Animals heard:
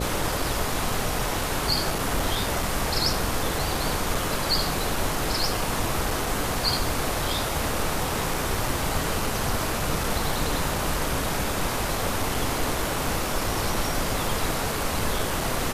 Dusky Flycatcher